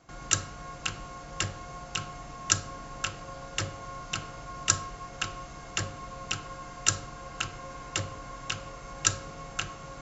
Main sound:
valve